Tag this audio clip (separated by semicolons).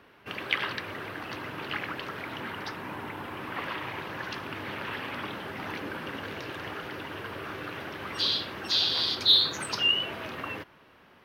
melospiza-melodia; sherman-island